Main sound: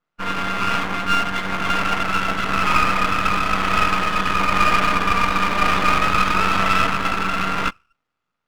pump